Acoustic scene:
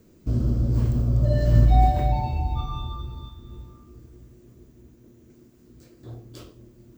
elevator